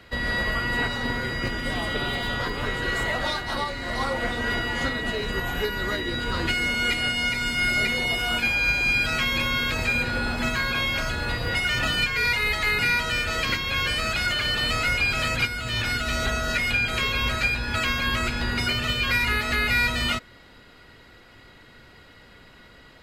Kings Cross - Bagpipes outside Station
ambiance, ambience, ambient, atmosphere, background-sound, city, field-recording, general-noise, london, soundscape